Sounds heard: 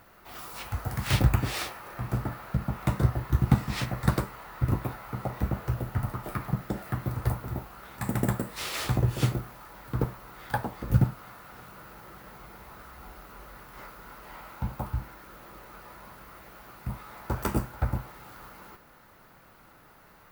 keyboard typing